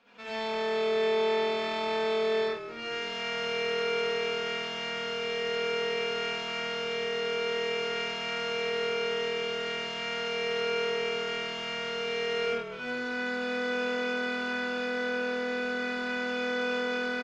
Samples of all keys and drones separately from a harmonium. Recorded in the Euterpea Studio at Yale University's Department of Computer Science. Some equalization applied after recording.